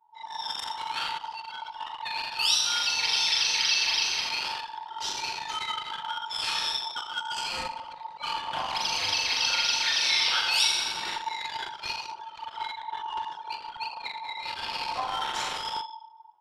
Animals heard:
Apapane, Hawaii Amakihi, Iiwi, Omao